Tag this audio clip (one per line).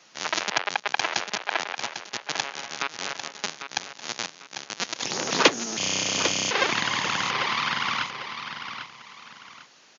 bending
bug